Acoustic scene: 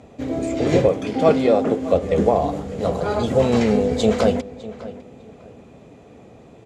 restaurant